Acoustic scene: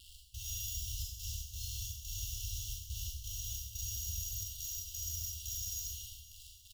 subway station